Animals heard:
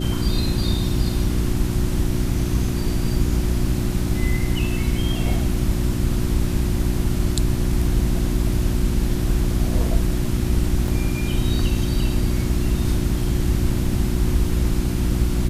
Black-throated Green Warbler, Hermit Thrush